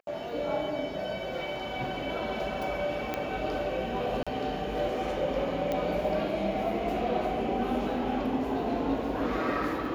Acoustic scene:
subway station